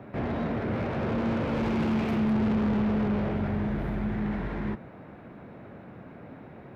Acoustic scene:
street